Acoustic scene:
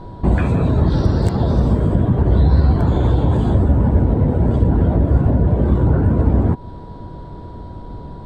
residential area